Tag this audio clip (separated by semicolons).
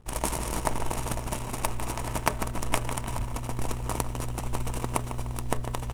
Water; sizzle; heat; steam; hiss